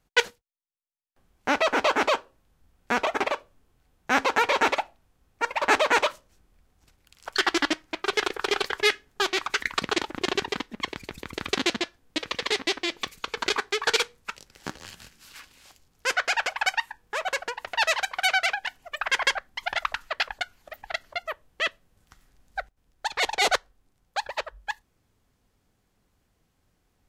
Swiping Glass
Touchscreen device + paper towel + rubbing alcohol = music. Recorded with a Zoom H2.